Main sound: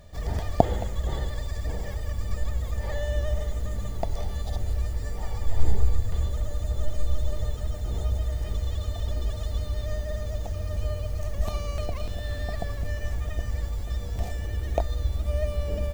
mosquito